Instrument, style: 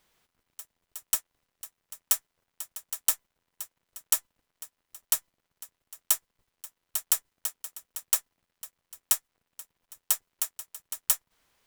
drum kit, jazz